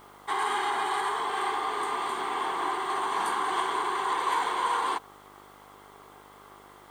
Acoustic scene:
subway